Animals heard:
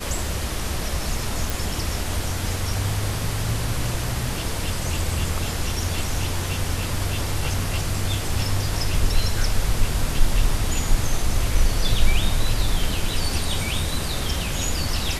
Rufous-breasted Wren